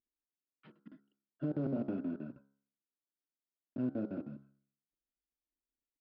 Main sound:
sigh